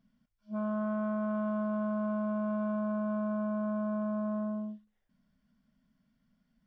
Clarinet - Gsharp3
Part of the Good-sounds dataset of monophonic instrumental sounds.
instrument::clarinet
note::Gsharp
octave::3
midi note::44
good-sounds-id::3285
clarinet, good-sounds, Gsharp3, multisample, neumann-U87, single-note